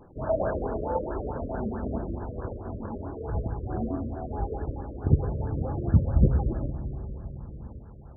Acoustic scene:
residential area